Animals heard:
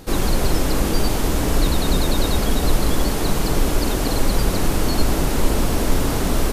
Winter Wren